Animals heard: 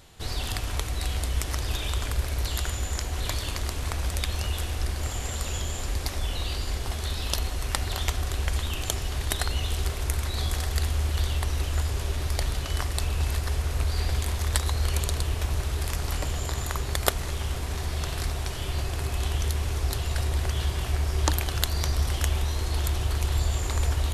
Black-capped Chickadee, Eastern Wood-Pewee, Red-eyed Vireo